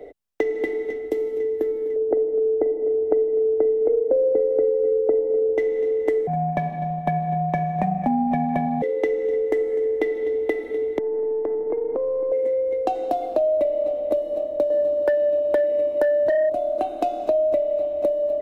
Mistery keys
Short mistery melody
enigma, keys, loop, mystique